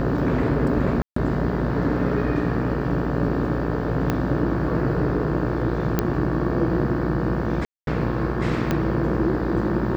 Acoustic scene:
residential area